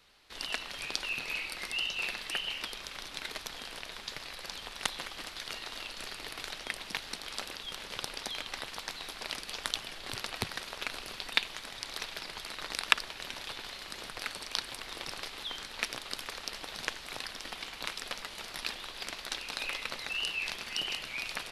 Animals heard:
Red-billed Leiothrix